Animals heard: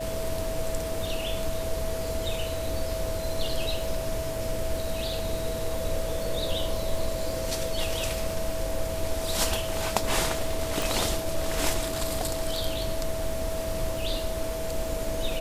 Red-eyed Vireo, Winter Wren